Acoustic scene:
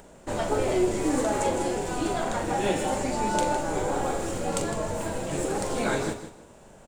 crowded indoor